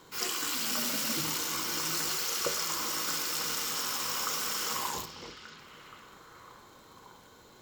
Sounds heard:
running water